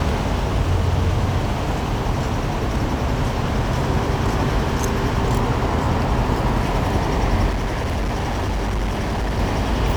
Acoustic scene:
street